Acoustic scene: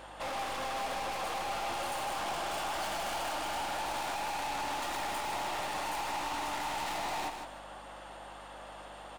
subway